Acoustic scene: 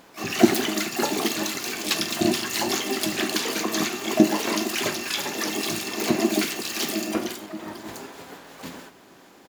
restroom